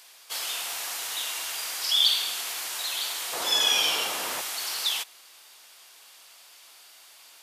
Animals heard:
Blue Jay, Red-eyed Vireo